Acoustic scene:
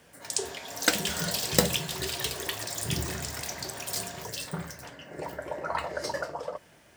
restroom